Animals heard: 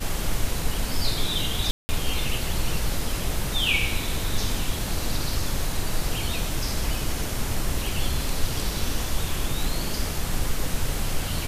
Black-throated Blue Warbler, Eastern Wood pewee, Red-eyed Vireo, Veery